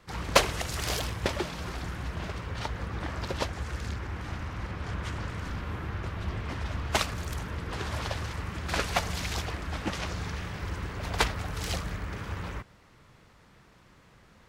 busy canal
Small river waves splashing against wooden sideboards. Recorded with Tascam DA-P1 and Sennheiser MKH-415T. Recorded on the 2nd of August 2005 in Utrecht.
river, water, surf, canal